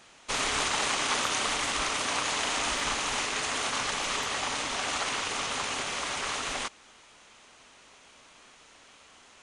rain rain rain rain - 2008 05 04
Recording I made of a heavy rain shower on the roof of our conservatory on 04 May, 2008. Occasional garden birdsong and street sounds can also be heard in the background.
exterior, heavy-rain, rain, shower, sound-recording, weather